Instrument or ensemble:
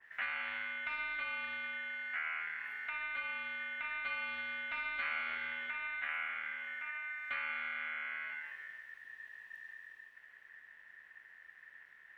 solo piano